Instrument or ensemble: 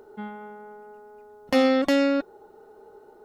acoustic guitar